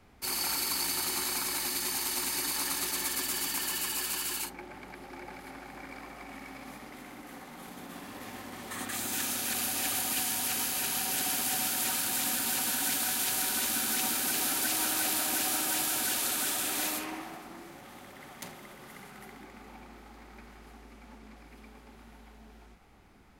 The sander in the wood shop at NYU's ITP. Sanding a block of wood a couple ways. Barely processed.
equipment, grind, machine, rub, sand, wood